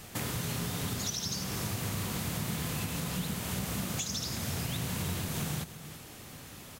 20170226 plane.overheading.scrub
An airplane overheads the scrub, with insects buzzing and birds singing in background. Recorded near Arroyo de Rivetehilos (Donana National Park, S Spain) using Audiotechnica BP4025 > Shure FP24 preamp > Tascam DR-60D MkII recorder